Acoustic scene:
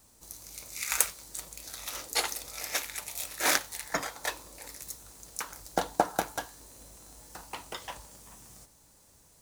kitchen